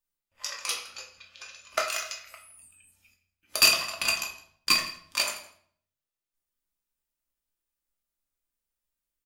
Me dropping ice into a glass. Noise Reduction used. Recorded at home using Conexant Smart Audio with AT2020 USB mic, processed with Audacity.
frozen, drink, ice-in-glass, Ice-Cubes, cold, thirsty, ice